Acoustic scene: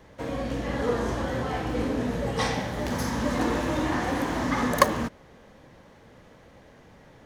cafe